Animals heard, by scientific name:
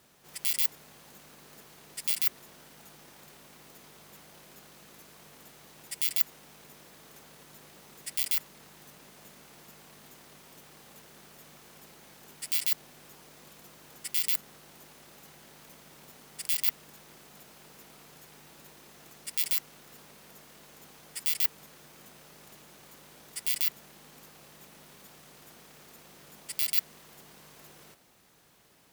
Incertana incerta